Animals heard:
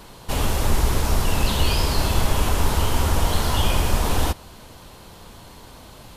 Eastern Wood pewee, Red-eyed Vireo, Scarlet Tanager